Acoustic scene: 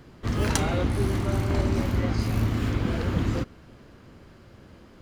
park